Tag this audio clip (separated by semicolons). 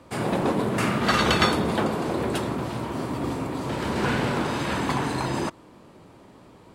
cableway; field-recording; soundscape; atmosphere; city; ambience; industrial; urban